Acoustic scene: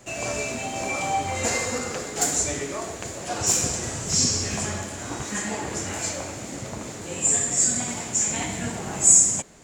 subway station